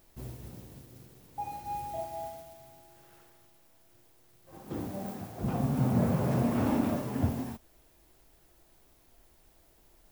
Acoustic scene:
elevator